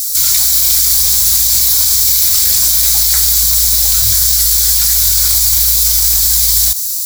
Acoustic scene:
restroom